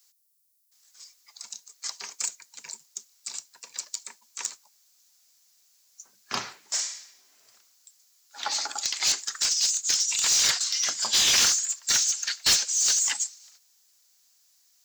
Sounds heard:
keyboard typing, wardrobe drawer open close